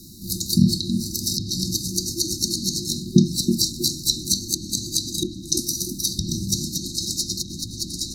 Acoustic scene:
restroom